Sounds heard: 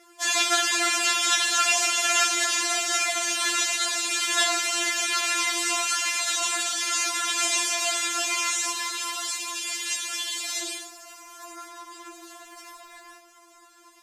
running water, toilet flushing